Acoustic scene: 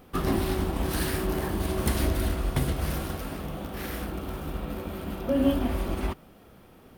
elevator